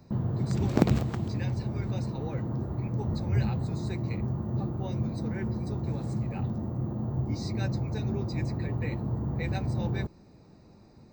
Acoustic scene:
car